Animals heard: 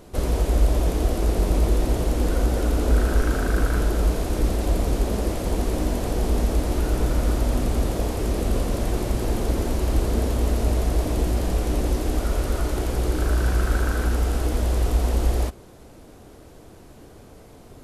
American Crow, Downy Woodpecker